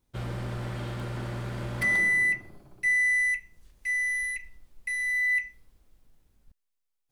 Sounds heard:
microwave oven, domestic sounds and home sounds